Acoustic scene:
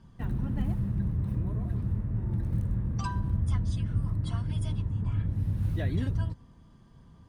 car